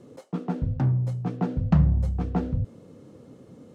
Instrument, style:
drum kit, latin